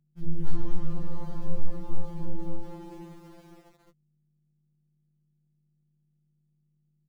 Angry Boat 5
My take on the epic and ominous orchestral "BRRRRRRRRRM" sound often found in movie trailers, such as Inception, Shutter Island and Prometheus. I've nicknamed it the 'Angry Boat'.
This is Angry Boat sound 5, which has a distant, metallic reverb quality. Like a horn echoing through a submarine.
Made with Mixcraft.